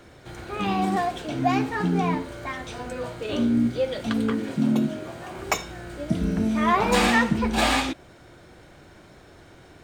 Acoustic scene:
crowded indoor